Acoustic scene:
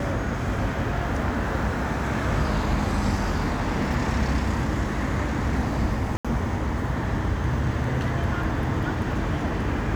street